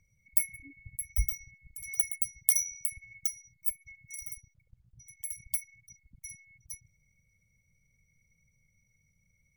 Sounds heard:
wind chime, chime, bell